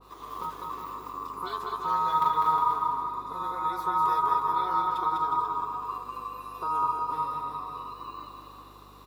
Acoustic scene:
car